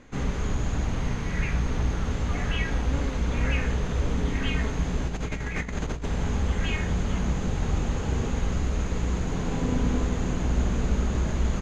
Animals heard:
Long-tailed Manakin